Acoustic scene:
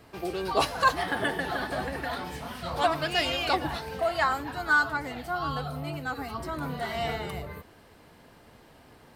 crowded indoor